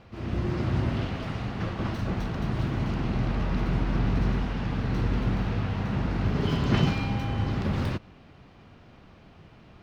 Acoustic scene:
bus